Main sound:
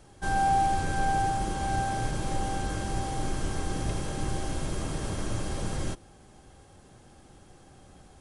piano